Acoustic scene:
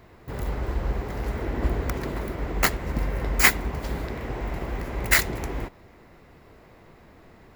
residential area